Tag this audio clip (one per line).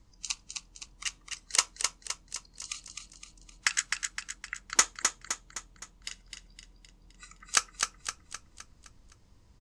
fx
mouse
object
pop
sfx
snap
soundeffect